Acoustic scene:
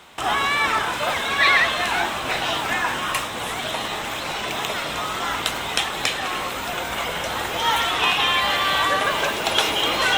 park